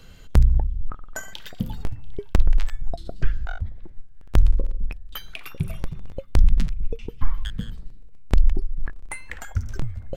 doggy glitch
lowercase minimalism quiet sounds
lowercase, minimalism, quiet, sounds